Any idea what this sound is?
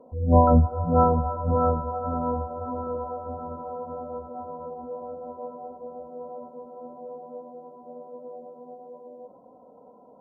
KFA19 100BPM
A collection of pads and atmospheres created with an H4N Zoom Recorder and Ableton Live